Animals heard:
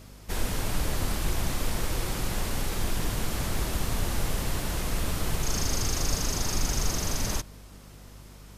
Blue Jay, Red Squirrel